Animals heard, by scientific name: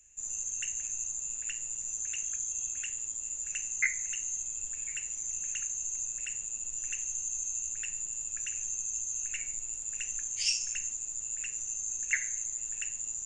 Dendropsophus minutus, Leptodactylus podicipinus, Pithecopus azureus